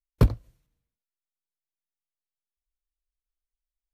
Varied hits on materials in my basement - cardboard boxes, a treadmill, wooden table, etc...most of the sounds from this pack were extracted from a recording of me striking said objects with my palm.
Because of proximity effect, I found some of these to be useful for the sound of an object hitting the ground.
drop, 2x4, foley, floor, impact, tap, wood, ground